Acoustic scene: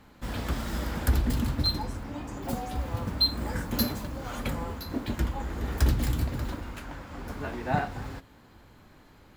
bus